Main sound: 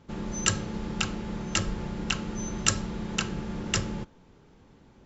valve